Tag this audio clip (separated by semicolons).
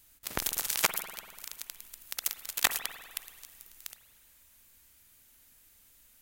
vintage; vinyl; noise; surface-noise; lofi; LP; crackle; turntable